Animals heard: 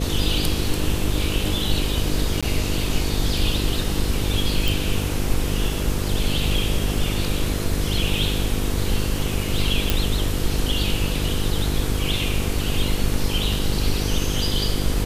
Black-throated Blue Warbler, Ovenbird, Red-eyed Vireo